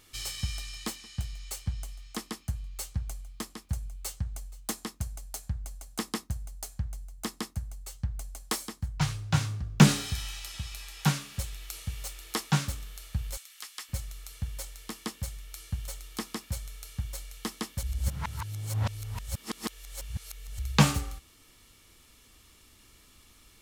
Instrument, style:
drum kit, afrobeat